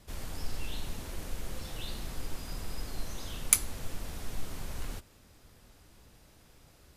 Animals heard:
Black-throated Green Warbler, Red-eyed Vireo